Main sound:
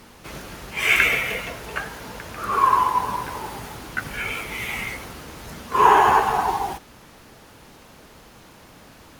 sigh